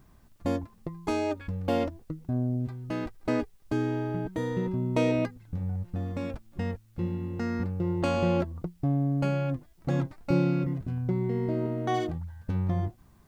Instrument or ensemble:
acoustic guitar